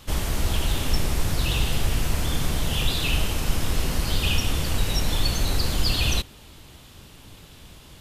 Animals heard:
Red-eyed Vireo, Winter Wren